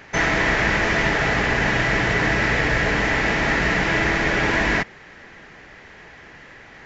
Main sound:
fan